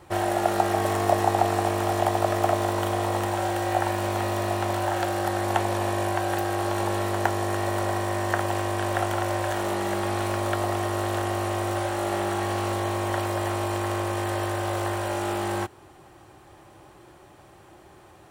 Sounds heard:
coffee machine